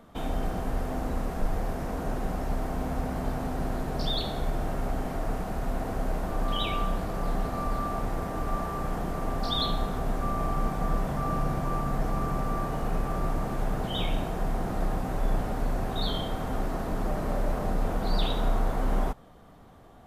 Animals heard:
Blue-headed Vireo, Common Yellowthroat, Hermit Thrush, Purple Finch